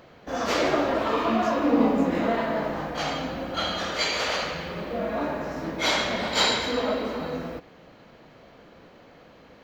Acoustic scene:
cafe